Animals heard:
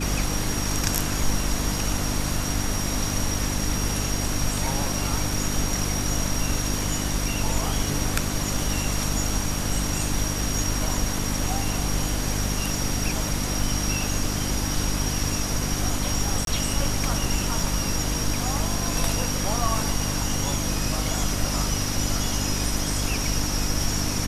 Kikuyu White-eye